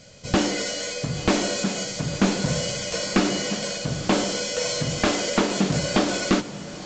4 bar breakbeat/drumgroove with heavy open hihat. Seamless loop, 128bpm.
Roomy recording of a trashy drumkit from a music school, recorded with a Zoom H4.